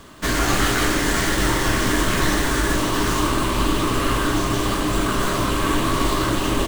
The rumble comes from "pesupallo" that is rolling inside the washing machine.
kallio, listen-to-helsinki, locativesoundws09, sound-diary, torkkelinkuja